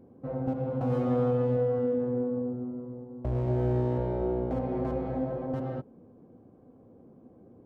RH THERELICSynthBass
Ominous gritty synth bass loop
bass, electronic, gritty, ominous, power, Synth